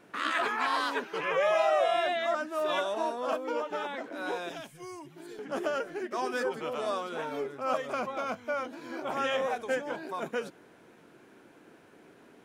WALLA loud group cries of approval and joy
Group cries of approval and happiness. (unused material from a studio French dubbing session)